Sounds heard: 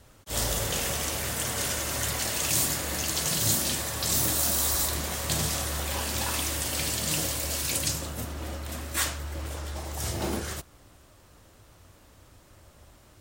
running water, wardrobe drawer open close